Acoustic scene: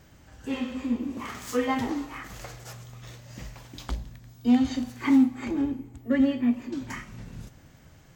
elevator